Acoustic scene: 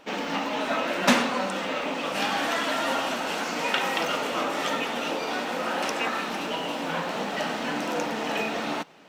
cafe